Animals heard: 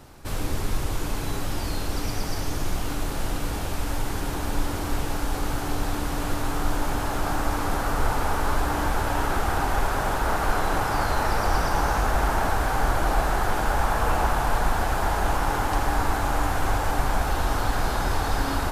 Black-throated Blue Warbler, Ovenbird